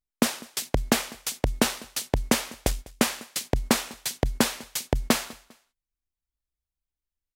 Monotron->OD808->Filter Queen->Ensemble